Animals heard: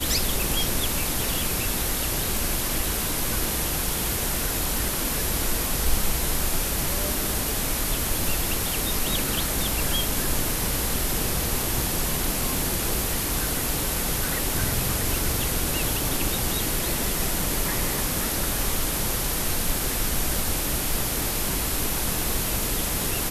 Hawaii Amakihi, House Finch